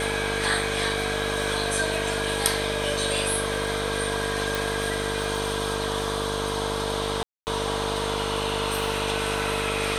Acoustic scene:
subway